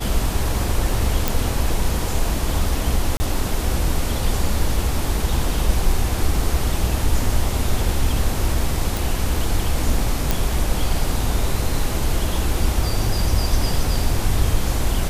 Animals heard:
Eastern Wood pewee, Yellow-rumped Warbler